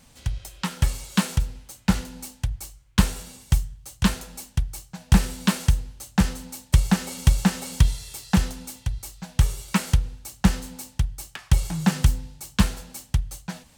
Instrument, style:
drum kit, rock